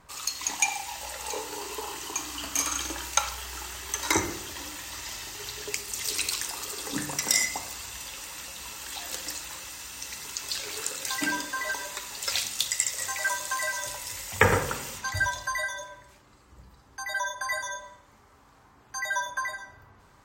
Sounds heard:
cutlery dishes, phone ringing, running water